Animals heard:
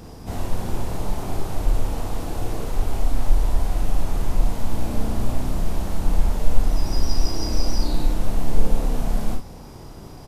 Yellow-rumped Warbler